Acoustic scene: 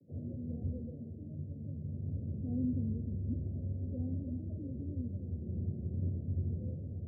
bus